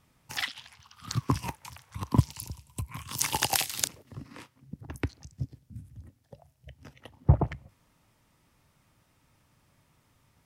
monster bite
this sound can be used in a horror or a creature scene. its perfect for a giant creature
horror, bite, eating, giant, monster, creature, squish, crunch